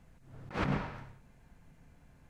Sound of a locker door closing.
UPF-CS12, campus-upf, closing, door, locker